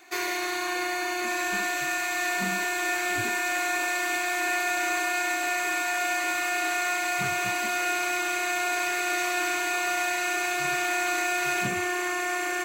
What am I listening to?
Dumpster Pressing 3
(CAUTION: Adjust volume before playing this sound!)
A short segment of the "Dumpster_Press_2" sound rendered as a separate clip for editing purposes.